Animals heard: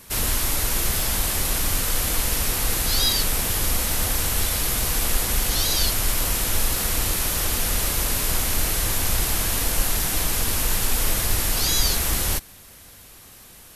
Hawaii Amakihi